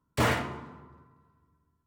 Appliance-Washing Machine-Door-Close-03
The sound of a washing machine's door being closed. This one was shut harder.